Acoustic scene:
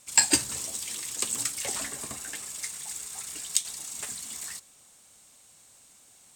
kitchen